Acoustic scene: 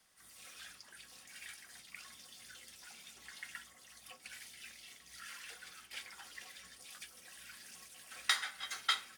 kitchen